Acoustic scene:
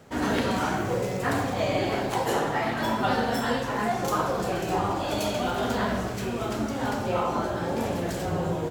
cafe